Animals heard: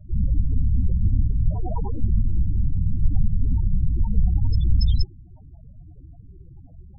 Ovenbird, Pine Warbler